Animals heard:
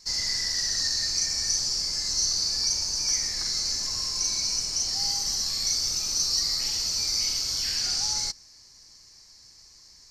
Black-faced Antthrush, Dusky-capped Greenlet, Dusky-throated Antshrike, Fasciated Antshrike, Hauxwell's Thrush, Screaming Piha, unidentified bird